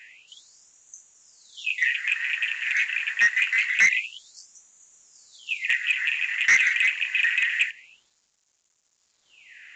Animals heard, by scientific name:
Boana bischoffi, Leptodactylus latrans, Sphaenorhynchus surdus